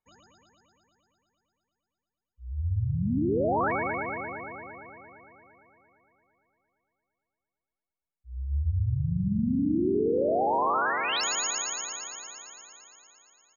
Sci Fi Wooshes ascending 01
4/5 - a retro sounding warp/woosh sci-fi sound effect with delay.